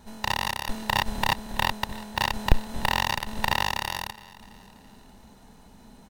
bad telecommunications like sounds.. overloads, chaos, crashes, puting.. the same method used for my "FutuRetroComputing" pack : a few selfmade vsti patches, highly processed with lots of virtual digital gear (transverb, heizenbox, robobear, cyclotron ...) producing some "clash" between analog and digital sounds(part of a pack of 12 samples)